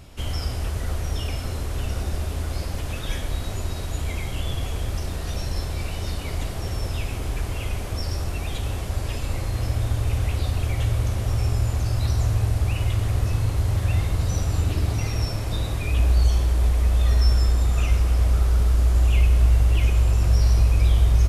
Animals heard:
Gray Catbird, Red-winged Blackbird